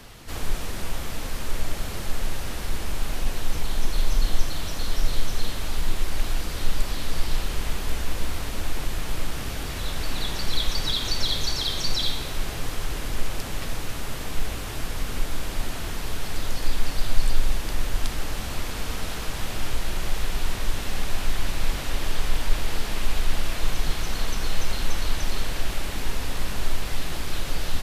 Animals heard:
Ovenbird